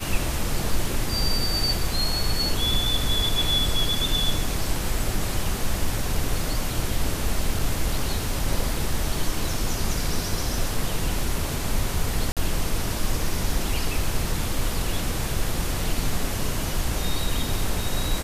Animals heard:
American Robin, Nashville Warbler, Red-eyed Vireo, White-throated Sparrow